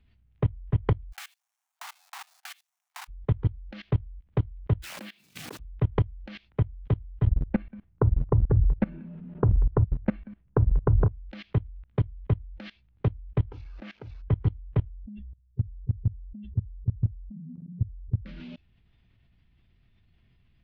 Boom Bap Hiphop Kick Snare Loop 95 BPM
Drum, pack, school, Hiphop, Lofi, Beat, loops, music, sample, Snare, Boom, rap, Loop, old, 95, samples, BPM, Kick, Bap